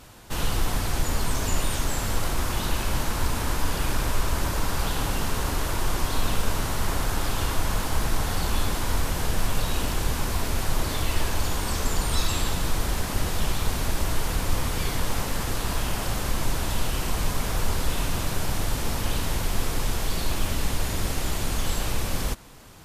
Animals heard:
Blackburnian Warbler, Ovenbird, Red-eyed Vireo, Yellow-bellied Sapsucker